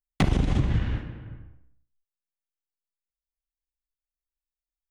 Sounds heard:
gunshot and gunfire, boom, explosion